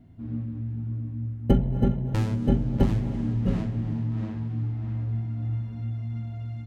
freaky news
A musical scene supporting suspenseful moments
weird, psycho, freak, suspense, science-fiction, dark, music, crazy, freaky, horror, space, sci-fi